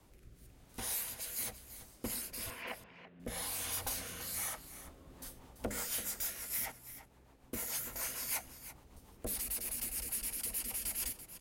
Sharpie Marker Pen Writing and Scribbling on Paper
Using a Sharpie marker pen to write and scribble on a piece of paper. Writing, a few dots to punctuate writing a sentence, drawing a heart then scribbling inside the heart shape to fill it in. Scribbling different speeds. Recorded on a Zoom H1.
different, drawing, fill, filling, heart, Marker, pen, scribble, scribbling, shapes, sharpie, speeds, variable